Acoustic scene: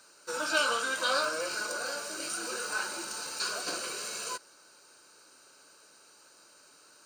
restaurant